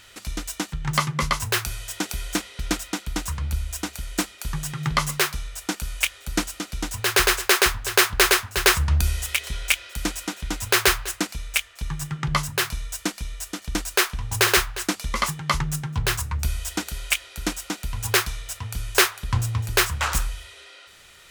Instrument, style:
drum kit, latin